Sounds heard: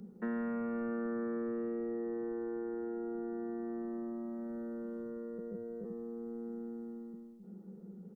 piano, keyboard (musical), musical instrument, music